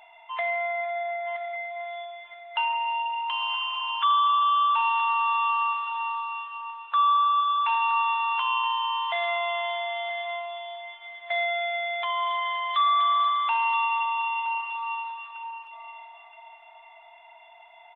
An attention tone commonly play in most Indonesian train station just before departure of a train